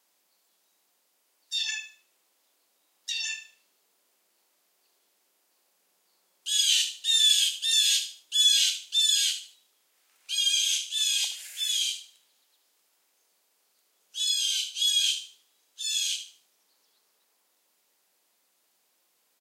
Blue Jay 1 - Grand Pre - Wolfville NS
birdsong, field-recording